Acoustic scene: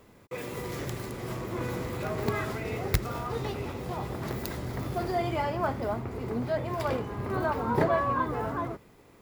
crowded indoor